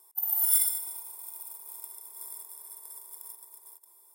Rice pour
This is the sound of rice being poured into a pan/cup. Hope this comes in handy for someone doing foley for a cooking scene!